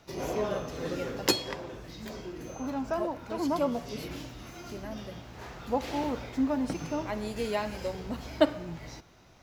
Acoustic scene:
restaurant